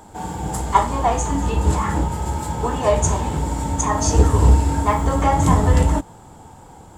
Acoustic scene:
subway